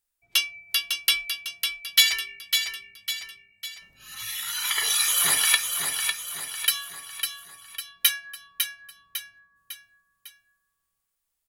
Hollow Metal Pipe Hits
Hit two 1/2" Metal EMT pipes together. Left spaces between sounds of interest.
Might be useful for a train crossing signal, a sword fight, or a blacksmith hammer on anvil.
Recorded on a Blue Yeti Microphone through Audacity at 16bit 44000Hz.